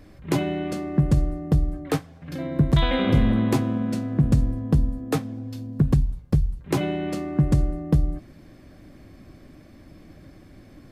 hip hop
hip-hop, old, school